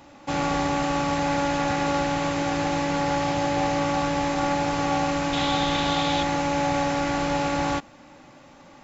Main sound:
fan